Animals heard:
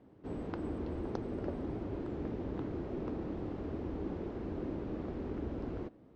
Golden-crowned Kinglet